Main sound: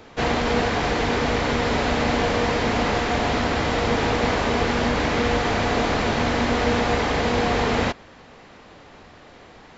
fan